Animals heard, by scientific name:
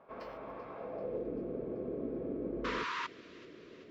Isophya modestior